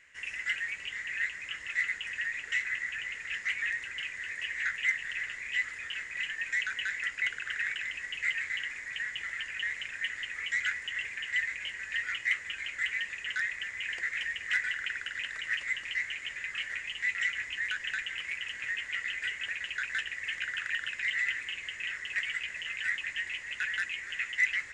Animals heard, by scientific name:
Boana bischoffi, Sphaenorhynchus surdus